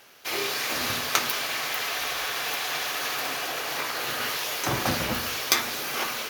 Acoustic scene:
kitchen